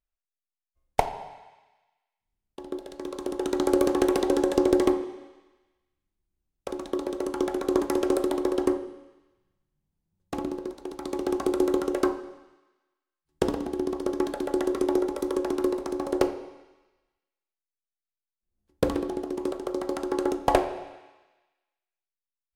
high conga wet
Higher tuned conga samples, rolls, short grooves, etc. with added quality reverberation.
conga, drum, latin, percussion, roll